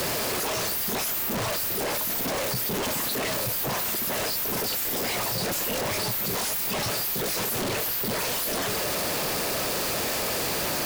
Shaking Listerine
class, sounds